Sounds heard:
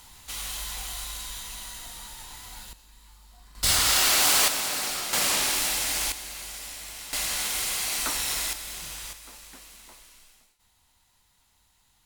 hiss